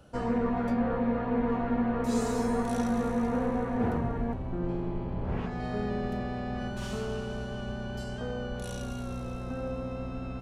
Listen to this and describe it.
Paranoia landing 1
This was originally a project for a class were I used a MIDI controller to input controller messages into a Korg NSR5 synthesizer. This is what I came up with it's all done with sliders and knobs. Enjoy!